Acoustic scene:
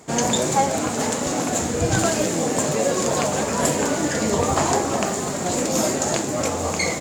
crowded indoor